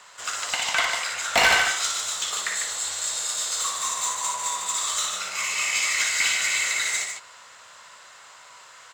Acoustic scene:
restroom